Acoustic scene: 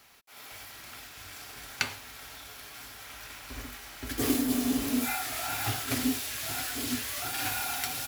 kitchen